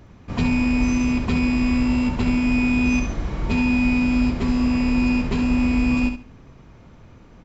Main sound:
slide rail